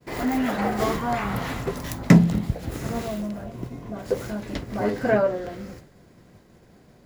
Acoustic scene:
elevator